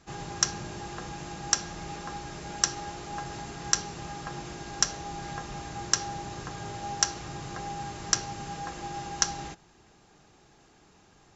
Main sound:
valve